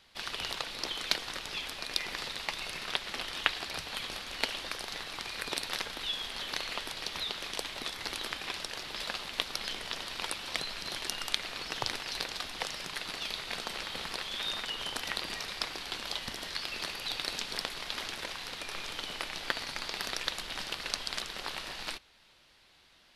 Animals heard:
Apapane, Hawaii Amakihi